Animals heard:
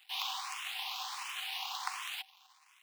Red-eyed Vireo